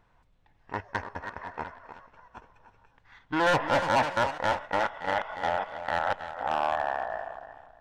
moan8 ECHO LOW PITCH
low pitched moan of a woman that gives horror and erie effect, done in audiocity
low, moan, erie, woman, pitched, horror